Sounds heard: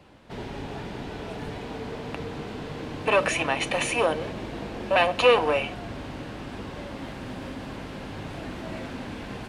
subway and metro and underground, rail transport, vehicle